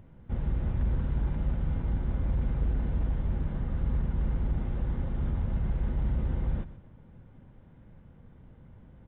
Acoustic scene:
car